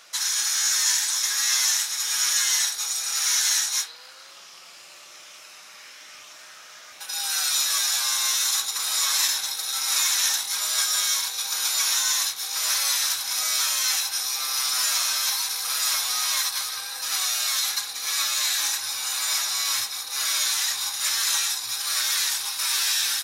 A mono field-recording of an angle grinder cutting steel weldmesh. Rode NTG-2 > FEL battery pre-amp > Zoom H2 line in.